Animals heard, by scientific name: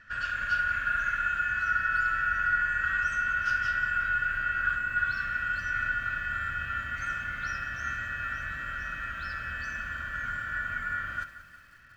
Quesada gigas